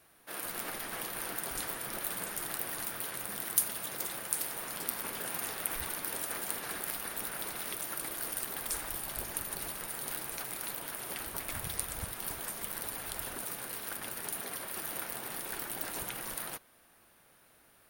Raining outside, under a porch roof.
nature, outside